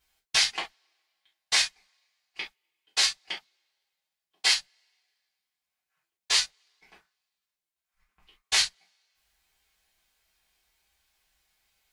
Aerosol Spray.L
The sound of an aerosol bottle being sprayed
sound-effect, Spray, Spritz